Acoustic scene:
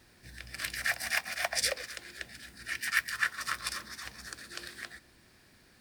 restroom